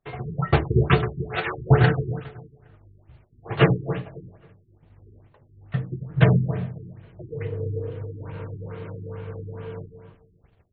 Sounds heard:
cutlery dishes, microwave